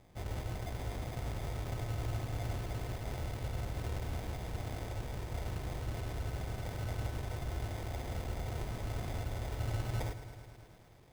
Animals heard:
Northern Cardinal, Ovenbird